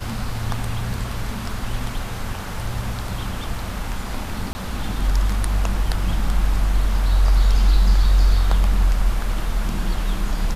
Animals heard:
Ovenbird